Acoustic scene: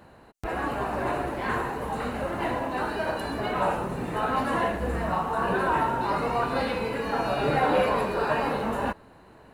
cafe